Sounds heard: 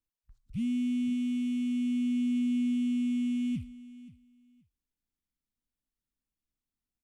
telephone, alarm